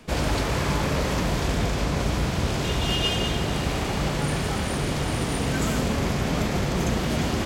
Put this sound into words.
traffic med around city square cuba
traffic and people hummin around big open city square in Havana
city, cuba, med, square, traffic